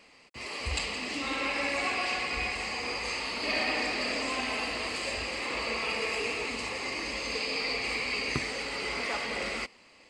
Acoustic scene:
subway station